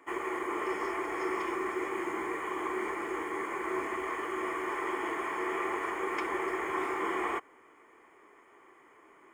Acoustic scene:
car